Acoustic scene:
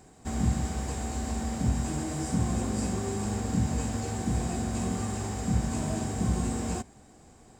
cafe